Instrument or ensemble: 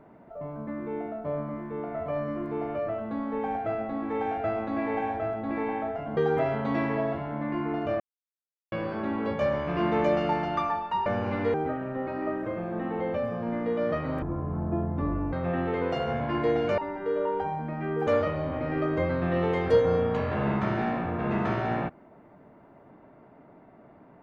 solo piano